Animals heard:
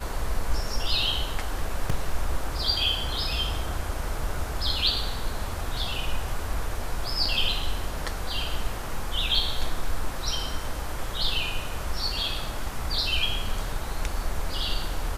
Eastern Wood pewee, Red-eyed Vireo